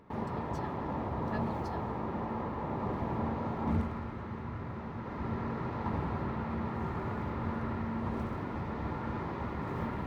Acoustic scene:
car